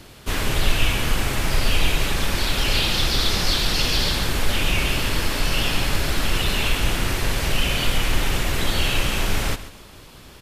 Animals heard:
Ovenbird, Pine Warbler, Red-eyed Vireo